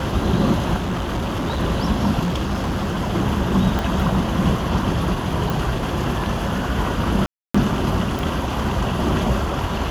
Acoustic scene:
park